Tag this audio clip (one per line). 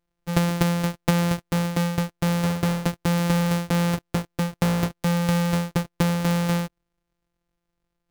android
beep
beeping
computer
data
droid
electronics
high-tech
information
robotic
sci-fi
tech
technology